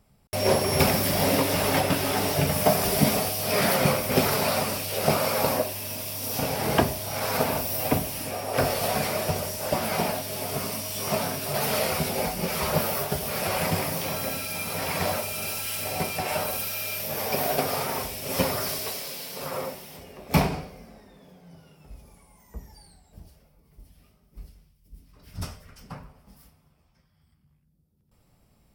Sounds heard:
bell ringing, door open close, footsteps, vacuum cleaner